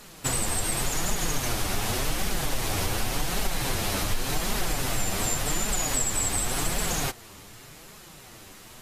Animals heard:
Golden-crowned Kinglet, Mountain Chickadee